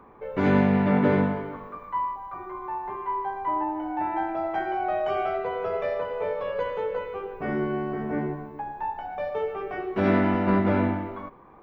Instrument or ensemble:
solo piano